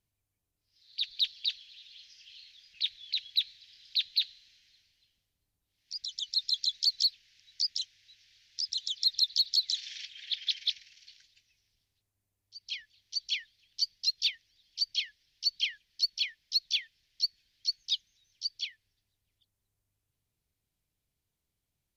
bird sound Loxia curvirostra
sound, bird, curvirostra, Loxia